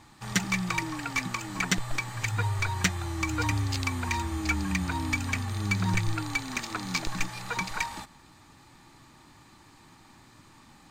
Failing Hard Drives (Glyphx) in Time cyclical
Failing Hard Drives
damage, decay, signal